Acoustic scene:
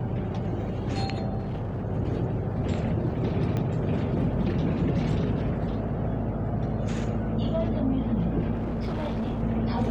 bus